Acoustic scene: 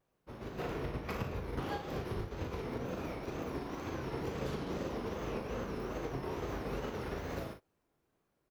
subway station